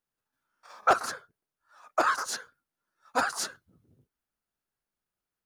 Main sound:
sneeze